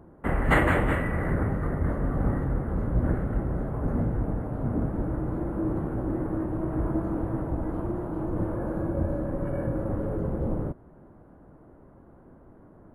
H000 haunted mine
Sounds for a horror ride or haunted house.
scary, ghosts, halloween, dark, haunted-sounds